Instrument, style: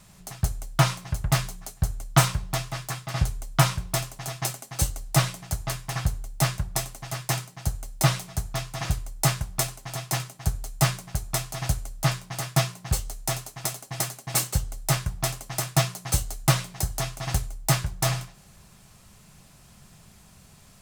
drum kit, dance